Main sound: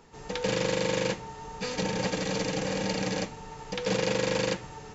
slide rail